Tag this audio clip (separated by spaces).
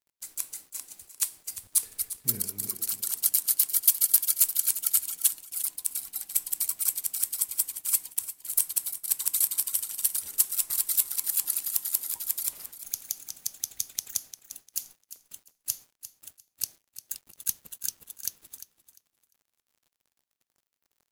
barber hairdresser sharpening shearing